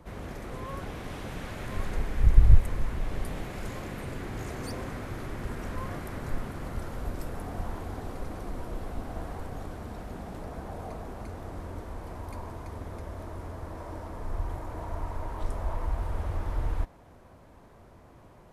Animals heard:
Canada Goose